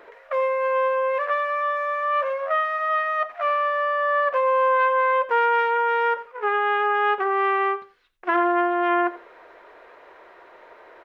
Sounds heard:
trumpet, brass instrument, musical instrument, music